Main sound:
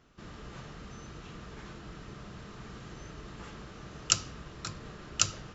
valve